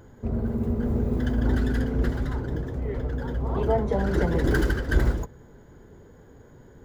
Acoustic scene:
bus